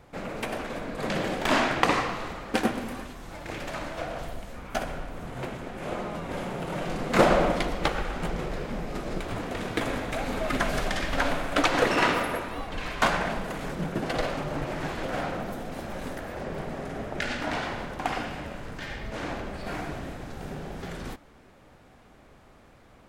skater at southbank
Skaters practising at London's southbank centre. Recorded on Zoom H4 with on board mikes